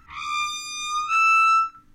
A squeezing door